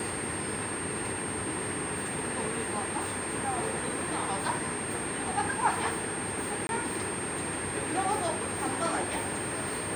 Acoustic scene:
subway station